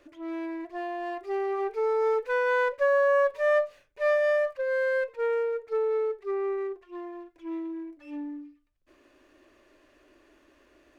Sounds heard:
wind instrument and woodwind instrument, musical instrument, music